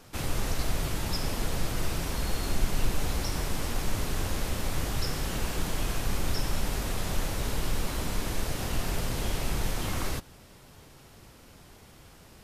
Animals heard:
Black-throated Green Warbler